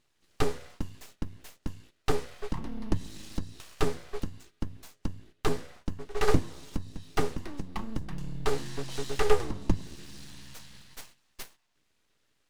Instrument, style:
drum kit, pop